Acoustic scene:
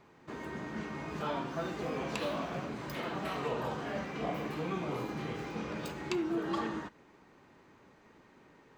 restaurant